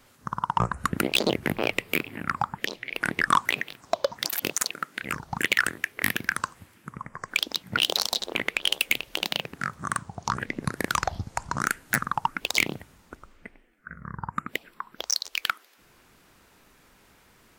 kindersurprise frequency
This is the same sample as 'kindersurprise', but the playback frequency was changed during playback to give this strange effect.
effect, experimental